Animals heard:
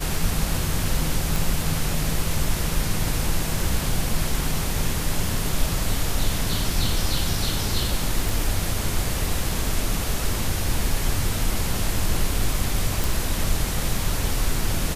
Ovenbird